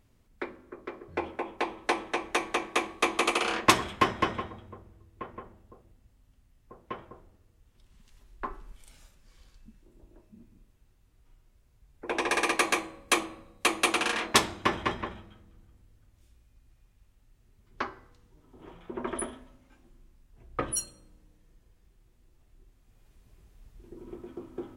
metal bender creaks clacks bending creaks squeaks bright
bending, clacks, squeaks